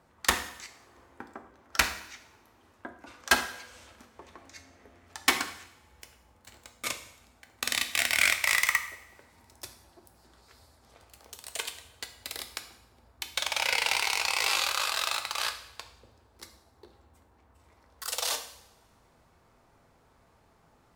masking tape handling pull stretch tape outside light traffic bg
pull, tape, stretch, masking, handling